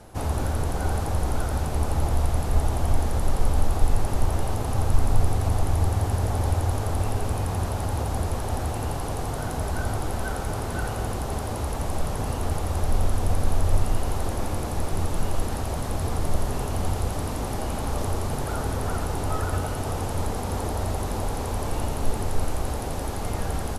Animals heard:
American Crow